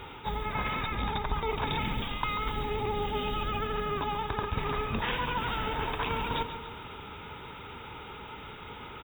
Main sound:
mosquito